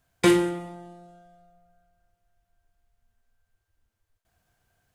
Tiny little piano bits of piano recordings